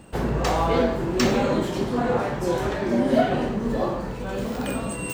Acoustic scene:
cafe